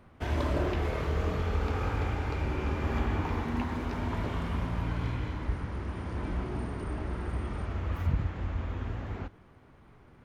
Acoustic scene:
street